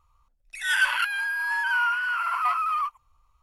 Monster scream 1
A monster/zombie sound, yay! I guess my neighbors are concerned about a zombie invasion now (I recorded my monster sounds in my closet).
Recorded with a RØDE NT-2A.
Apocalypse, Creature, Dead, Growl, Horror, Invasion, Monster, Monsters, Scary, Scream, Zombie